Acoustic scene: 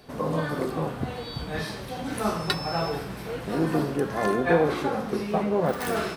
crowded indoor